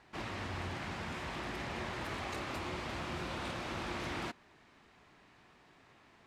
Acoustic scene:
street